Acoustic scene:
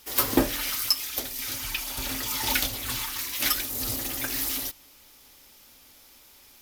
kitchen